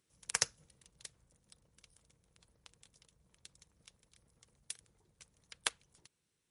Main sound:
fire